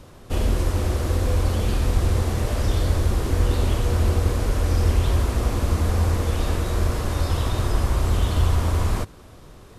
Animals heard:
Red-eyed Vireo